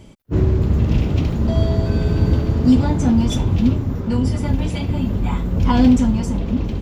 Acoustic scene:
bus